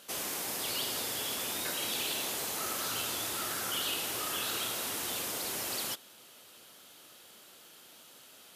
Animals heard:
American Crow, Eastern Wood pewee, Ovenbird, Red-eyed Vireo